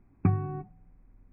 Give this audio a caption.
Plucked notes on a Yamaha Acoustic Guitar recorded with my faithful cheapo clip on condenser microphone (soon to be replaced). This will be the first in a new series of acoustic guitar chords. Check back for updates.
guitar, acoustic, finger-pick, pluck